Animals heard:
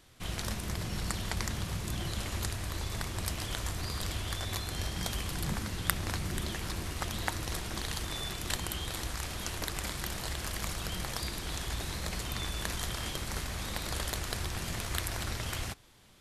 Black-capped Chickadee, Eastern Wood-Pewee, Red-eyed Vireo